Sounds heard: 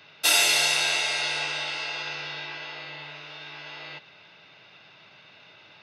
crash cymbal, cymbal, percussion, musical instrument, music